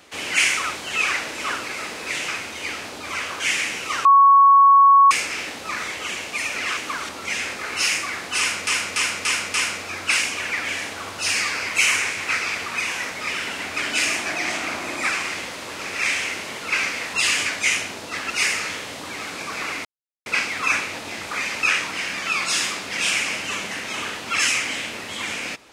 Birds In The Forest.
bird birdsong nature field-recording forest spring birds ambience ambiance ambient sounds forest summer general-noise insects atmosphere soundscape background-sound atmos atmo background
Album: Nature Sound Of Scotland
soundscape, field-recording, insects, bird, forest, atmo, general-noise, nature, ambient, ambience, spring, background-sound, birdsong, birds, atmos, atmosphere, sounds, summer, ambiance, background